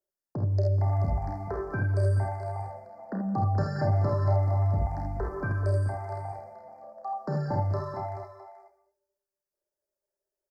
scrap synth part